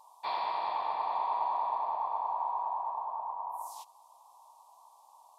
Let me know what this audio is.
Some kind of long space wooshes \ drone style.